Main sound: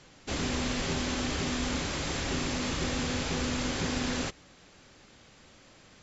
slide rail